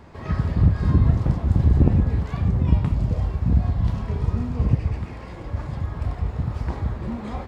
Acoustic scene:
residential area